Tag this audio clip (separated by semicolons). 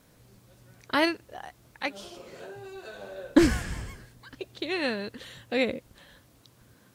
brains; dead; zombie